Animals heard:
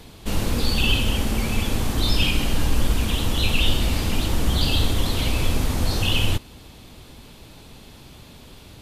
Red-eyed Vireo